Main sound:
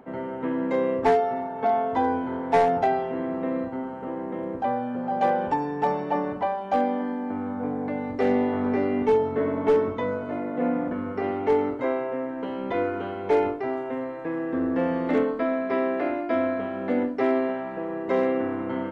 piano